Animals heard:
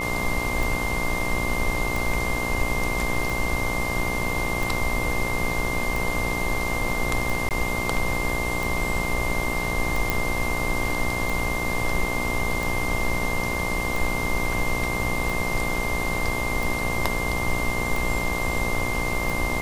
Golden-crowned Kinglet